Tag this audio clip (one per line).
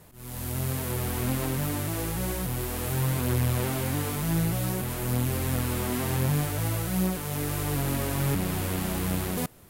acid
bass
club
dance
dub-step
electro
electronic
house
loop
rave
saw
synth
techno
trance
wave